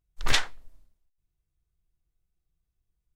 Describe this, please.
34/36 of Various Book manipulations... Page turns, Book closes, Page